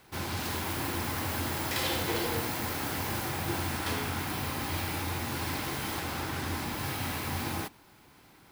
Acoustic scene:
restaurant